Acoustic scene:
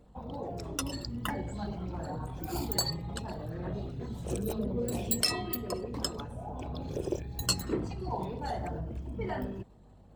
restaurant